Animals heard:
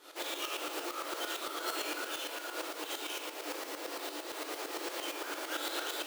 American Crow, Red-eyed Vireo